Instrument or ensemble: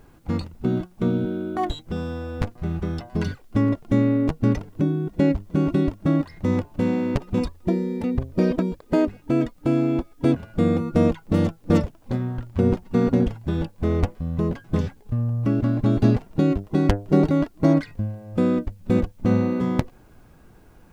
acoustic guitar